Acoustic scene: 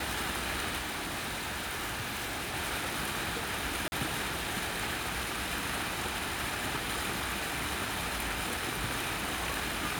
park